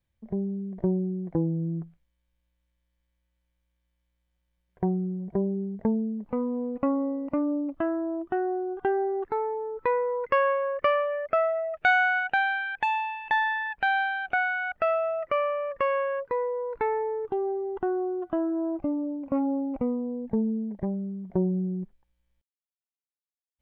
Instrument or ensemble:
electric guitar